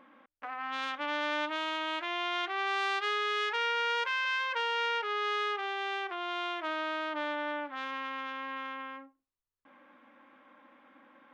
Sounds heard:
trumpet, brass instrument, musical instrument, music